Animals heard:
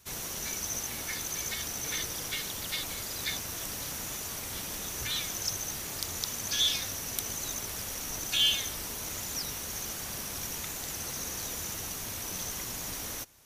Egyptian Goose